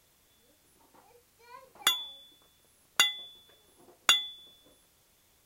Pounding a metal stake with hammer v2
Pounding a metal stake with a sledge hammer.
wham, pound, ground, metal, whack, stake, hammer, sledge